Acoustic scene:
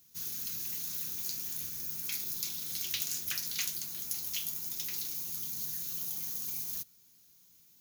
restroom